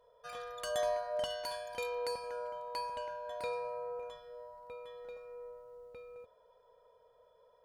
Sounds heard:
wind chime, chime, bell